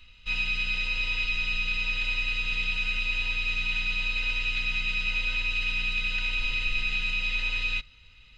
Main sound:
vacuum cleaner